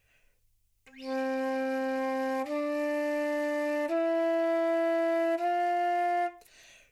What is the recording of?
Flute - C major
Part of the Good-sounds dataset of monophonic instrumental sounds.
instrument::flute
note::C
good-sounds-id::6918
mode::major
Cmajor, flute, good-sounds, neumann-U87, scale